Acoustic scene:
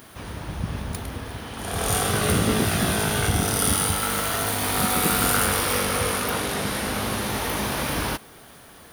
street